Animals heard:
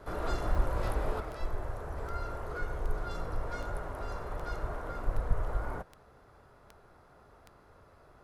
Canada Goose, Red-winged Blackbird